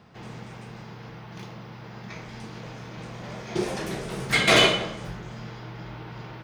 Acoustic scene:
elevator